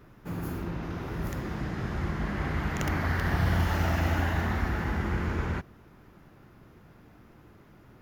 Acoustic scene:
street